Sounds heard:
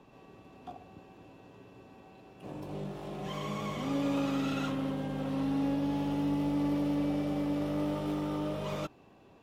coffee machine